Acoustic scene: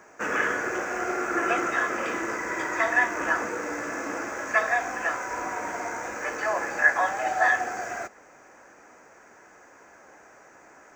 subway